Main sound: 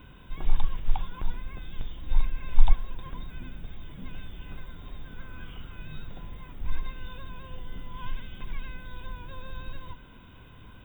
mosquito